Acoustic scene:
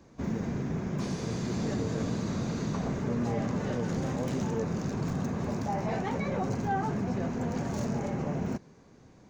subway